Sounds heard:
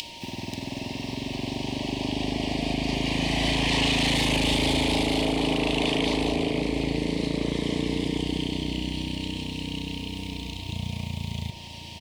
motorcycle, motor vehicle (road), vehicle